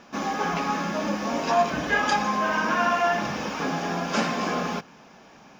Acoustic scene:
cafe